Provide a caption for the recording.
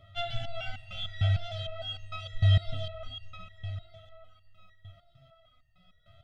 This is a short spooky music loop perfect for a horror atmosphere.